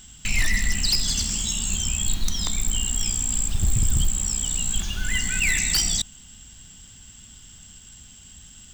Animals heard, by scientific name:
Pteronemobius heydenii